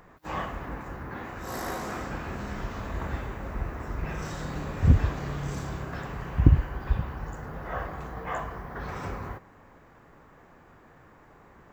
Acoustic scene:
residential area